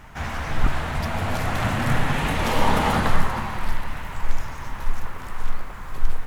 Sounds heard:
car passing by, car, motor vehicle (road), vehicle